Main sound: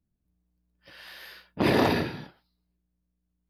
sigh